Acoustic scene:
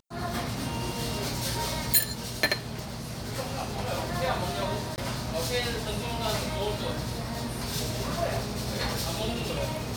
restaurant